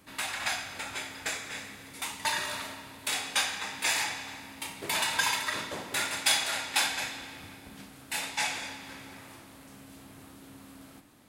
SonicSnap JPPT5 KitchenPlates
Sounds recorded at Colégio João Paulo II school, Braga, Portugal.
kitchen, Portugal